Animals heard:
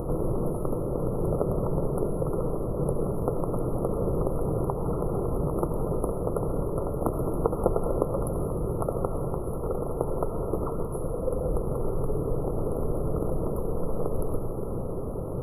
Apapane, Hawaii Amakihi, Iiwi